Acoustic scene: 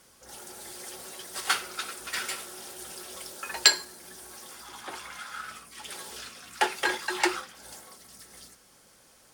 kitchen